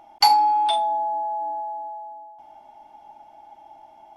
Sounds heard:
doorbell, door, domestic sounds and home sounds, alarm